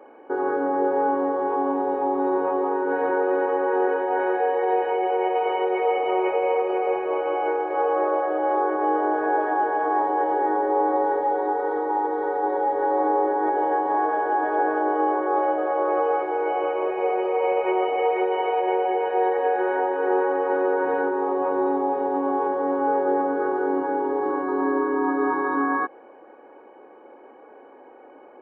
[33] s-vibe-reverrrb-soundscape-rvrs-st
vibraphone, evolving, ambient, pad, soundscape, pentatonic, vibe, symmetric